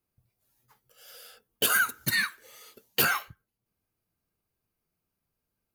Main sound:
cough